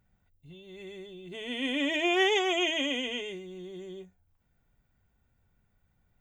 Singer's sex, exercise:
male, scales